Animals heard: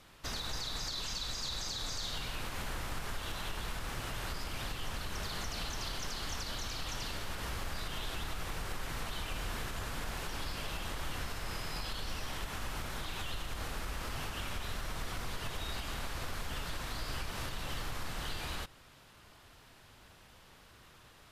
Black-throated Green Warbler, Ovenbird, Red-eyed Vireo